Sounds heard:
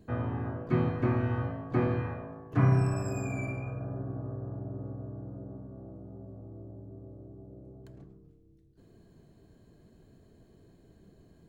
piano, keyboard (musical), musical instrument, music